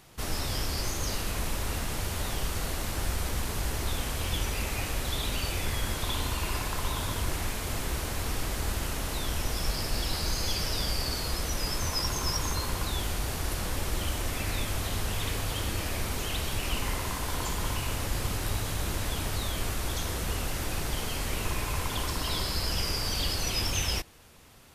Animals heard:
Black-headed Grosbeak, Hermit Warbler, Orange-crowned Warbler